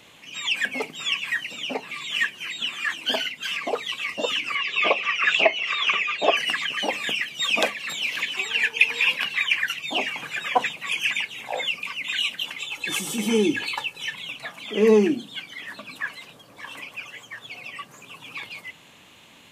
30 Chicks and 1 Hen Feeding
30x 3-week old chicks and 1 Hen just being themselves, then they get fed and all goes a little quieter for a while.
Chick, chickens, chicks, corn, countryside, eating, feeding, hen, June, rural, summer, village